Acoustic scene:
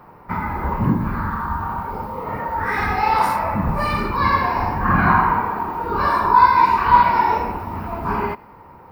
crowded indoor